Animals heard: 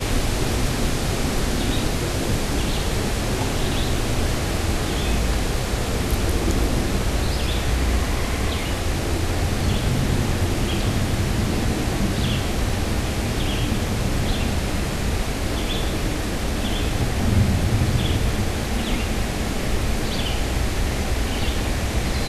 Red-eyed Vireo